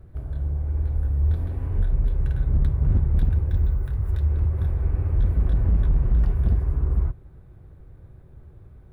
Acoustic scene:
car